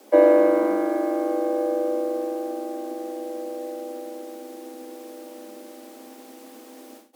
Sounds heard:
guitar, plucked string instrument, musical instrument, music